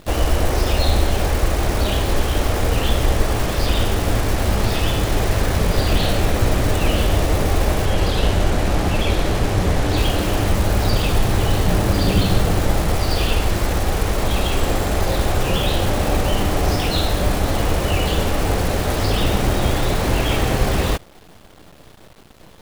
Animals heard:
Red-eyed Vireo